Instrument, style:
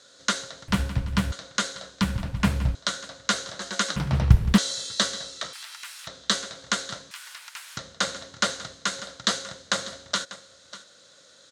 drum kit, punk